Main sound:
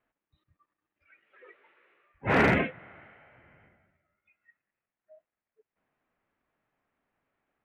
sigh